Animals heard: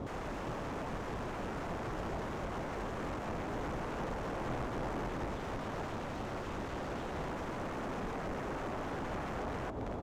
Ovenbird